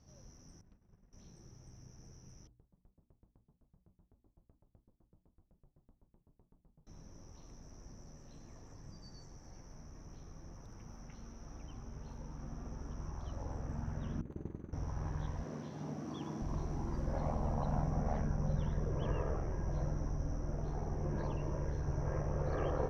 recording of a distant helicopter flyby on a lakeside setting.